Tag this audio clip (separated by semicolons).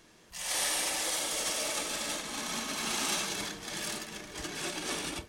hiss; metal; cloth; object; swish; fabric; slide